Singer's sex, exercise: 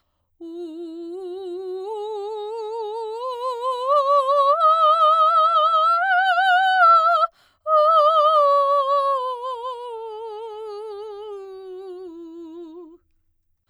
female, scales